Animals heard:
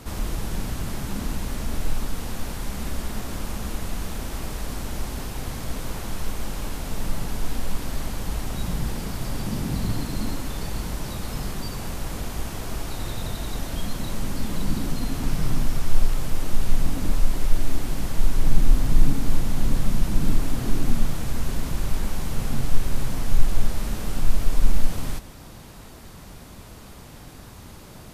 Winter Wren